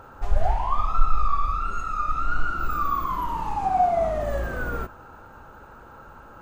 fire truck short good w horn
New York City firetruck with sirens and horns in traffic.
FDNY, firetruck, horns, siren